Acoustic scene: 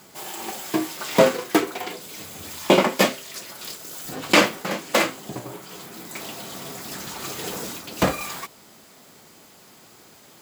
kitchen